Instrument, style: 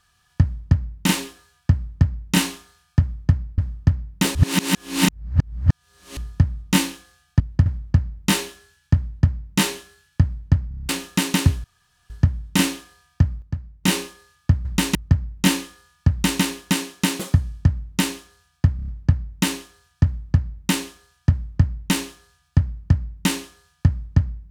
drum kit, rock